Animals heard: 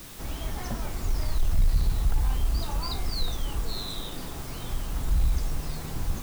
Rufous-collared Sparrow